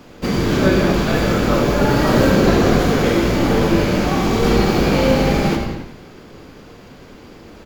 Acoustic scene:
cafe